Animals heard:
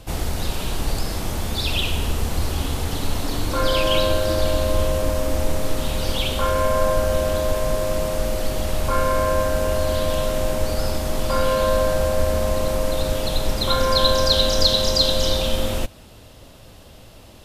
Eastern Wood pewee, Ovenbird, Red-eyed Vireo